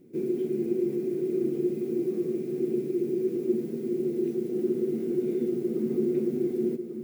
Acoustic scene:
subway